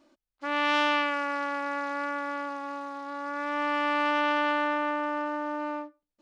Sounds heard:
trumpet, brass instrument, musical instrument, music